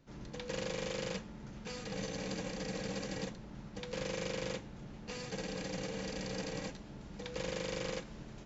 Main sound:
slide rail